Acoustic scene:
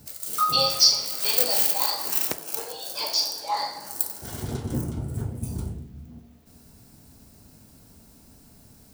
elevator